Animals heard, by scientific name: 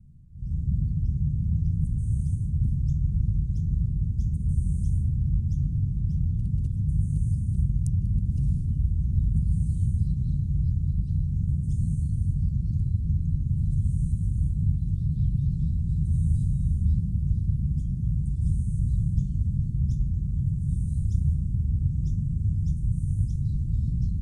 Yoyetta cumberlandi